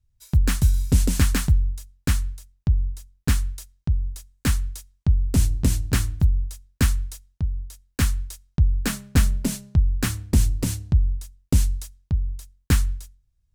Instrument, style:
drum kit, rock